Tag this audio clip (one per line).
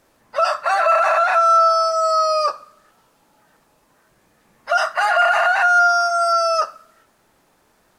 animal
Crows